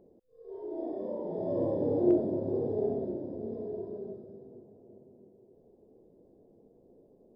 Processed chime glissando
Glissando on LP double-row chime tree. Recorded in my closet on Yamaha AW16-G using a cheap Shure mic. Highly processed with various filters (pitch, time, invert, etc.) in Audacity.